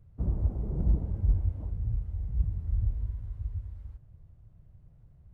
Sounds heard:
thunder, thunderstorm